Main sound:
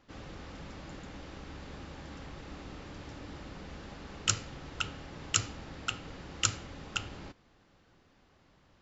valve